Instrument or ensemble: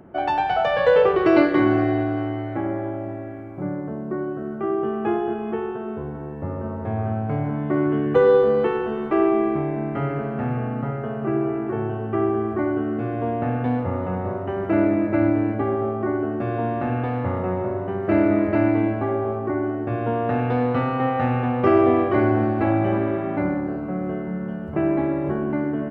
solo piano